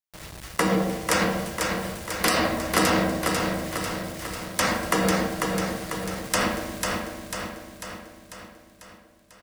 rain drops
Recorded on mid-summer (that looked like mid-autumn) day 2010 in Vilnius with a simple Olympus voice recorder. I placed an old piece of metal sheet on a broken glass fish tank near a garage wall to catch the drops, recorder was placed in the middle of the sheet. The rain was very light and fine, later it intensified and became lighter again - all this is heard in the recording. Unfortunately three recorder beeps are heard at the end signaling that it was running out of memory. I later decided to leave them in as it quite unexpectedly added some drama to the whole record...
drops, march, rain, sheet, tin, water